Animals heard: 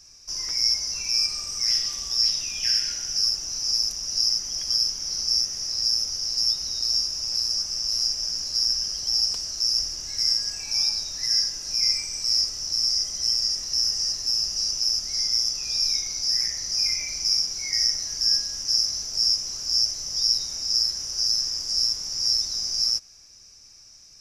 Black-faced Antthrush, Gray Antbird, Hauxwell's Thrush, Piratic Flycatcher, Screaming Piha